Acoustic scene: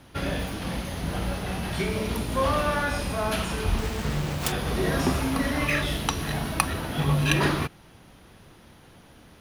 restaurant